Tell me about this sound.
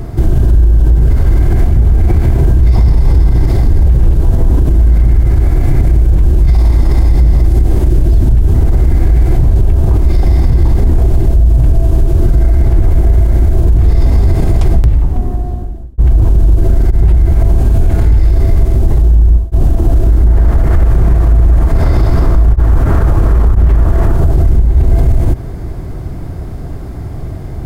Passengers sleeping in night train. Moscow - St.Petersburg
In cabin. People sleep in the night train. The train makes a high humming sound which sounds like a melody. Recorded with Tascam DR-40.
cabin, field-recording, hum, sleeping, snoring, train, trans-siberian